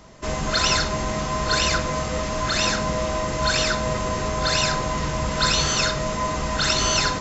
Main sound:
slide rail